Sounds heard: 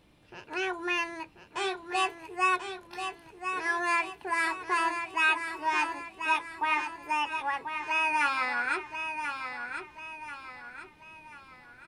speech, human voice